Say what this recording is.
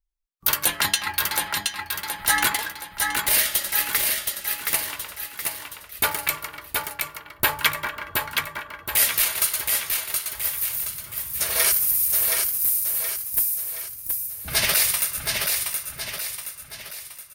Bike Crash MEDLEY
Made for a bike crash by dropping various metal tools on asphalt
bike, iron, dropped, percussion, ting, clang, impact, crash, mechanical, metal, metallic, bicycle, accident, dropping